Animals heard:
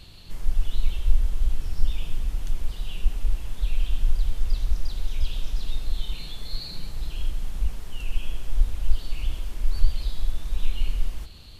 Black-throated Blue Warbler, Eastern Wood pewee, Ovenbird, Red-eyed Vireo